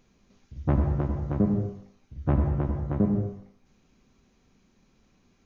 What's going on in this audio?
beat with kaoos
kaoos, mix, sample